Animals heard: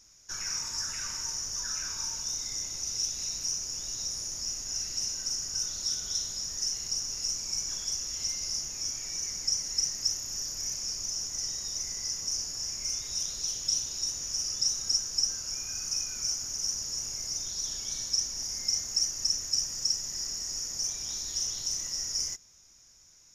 Collared Trogon, Dusky-capped Flycatcher, Dusky-capped Greenlet, Golden-crowned Spadebill, Hauxwell's Thrush, Thrush-like Wren, Undulated Tinamou, Yellow-margined Flycatcher, unidentified bird